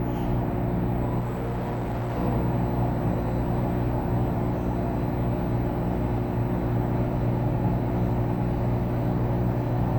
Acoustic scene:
elevator